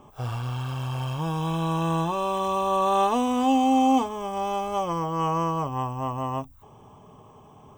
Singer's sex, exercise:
male, arpeggios